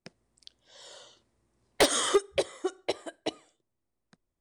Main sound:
cough